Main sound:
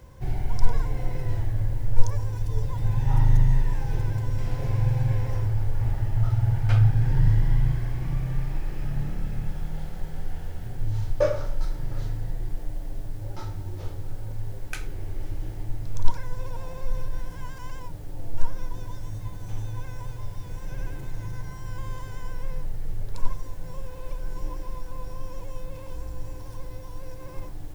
mosquito